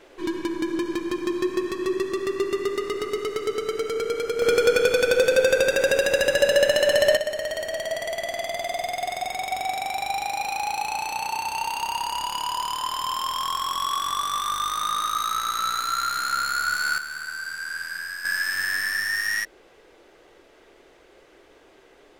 Edm Strontium Sweep with reverb
an upsweep for edm type music dubstep, trance etc etc
strontium, edm, sylenth1, reverb, create, effect, sweep, synth, FX, using